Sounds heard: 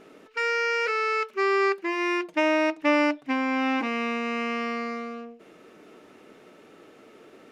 wind instrument and woodwind instrument, musical instrument, music